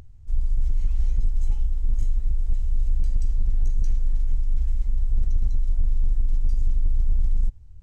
Off an ipod touch field recording of muffled ferry engine, people talking in the passenger lounge